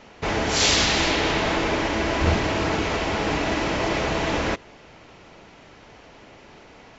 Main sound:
fan